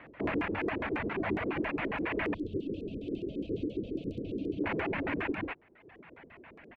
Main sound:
fan